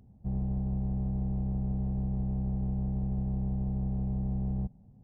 Drone made of mixed up synths created using Reaper DAW for an underscore in a theatrical sound design.
This one has been cut up and stretched out